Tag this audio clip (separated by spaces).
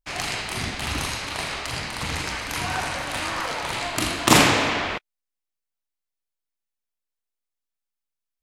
bang dance echo gym gymnasium synchronized-clapping tap tap-dance tap-dancing tapping thumping